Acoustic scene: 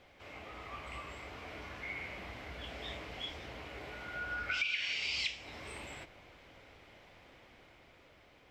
park